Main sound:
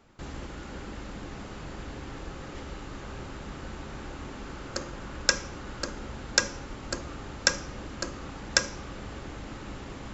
valve